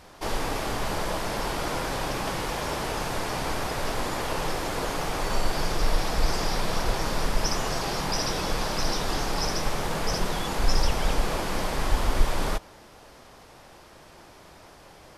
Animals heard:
Cabanis's Wren